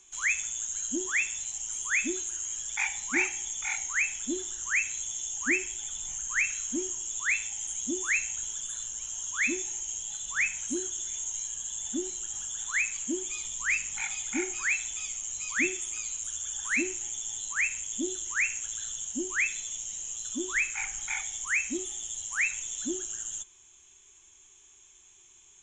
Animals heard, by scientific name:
Boana raniceps, Leptodactylus fuscus, Leptodactylus labyrinthicus